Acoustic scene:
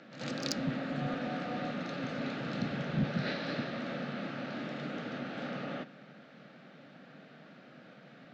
residential area